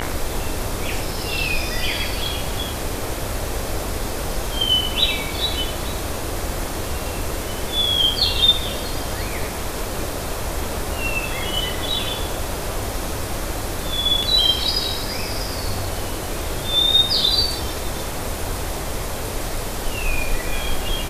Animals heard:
Hermit Thrush, Orange-crowned Warbler